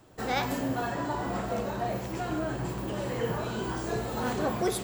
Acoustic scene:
cafe